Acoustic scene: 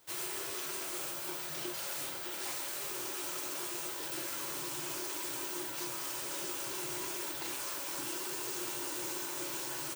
restroom